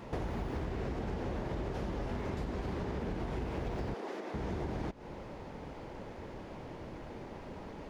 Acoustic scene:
subway station